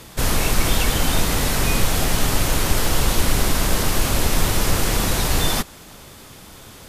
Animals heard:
Swainson's Thrush, Winter Wren